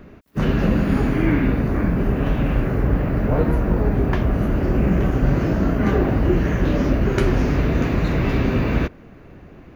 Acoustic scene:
subway station